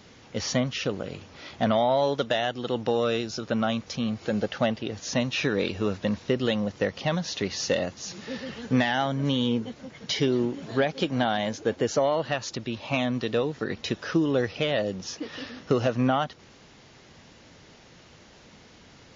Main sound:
speech